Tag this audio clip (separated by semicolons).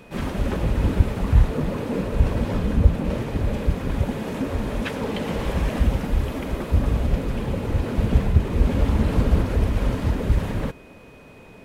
field-recording; ambient; sailing; sailboat